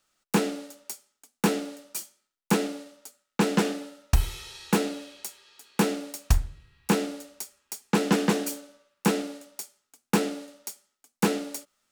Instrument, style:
drum kit, rock